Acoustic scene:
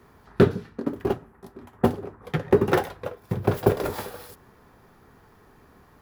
kitchen